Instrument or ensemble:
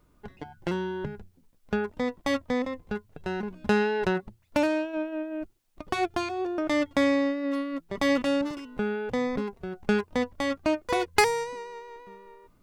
acoustic guitar